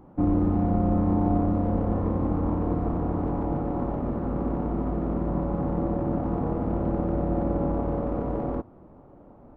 A longish drone with increasing noise and distortion. Well you love 'em or you hate 'em. Part of my Strange and Sci-fi 2 pack which aims to provide sounds for use as backgrounds to music, film, animation, or even games.
ambience, atmosphere, cinematic, dark, distortion, drone, electro, electronic, music, noise, processed, synth